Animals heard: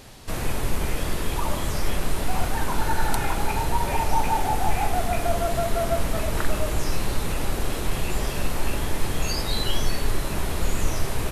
Orange-billed Nightingale-Thrush, Tropical Screech-Owl